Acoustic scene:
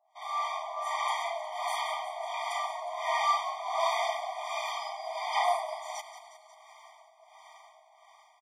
cafe